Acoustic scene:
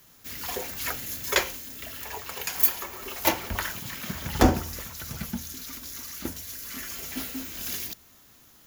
kitchen